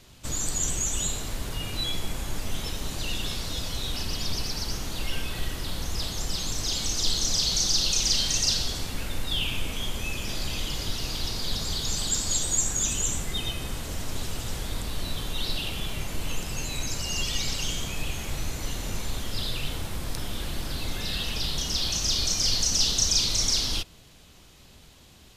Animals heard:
Black-and-white Warbler, Black-throated Blue Warbler, Ovenbird, Red-eyed Vireo, Rose-breasted Grosbeak, Scarlet Tanager, Veery, Wood Thrush